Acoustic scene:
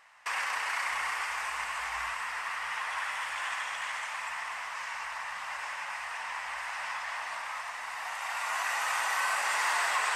street